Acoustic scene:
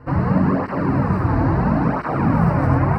street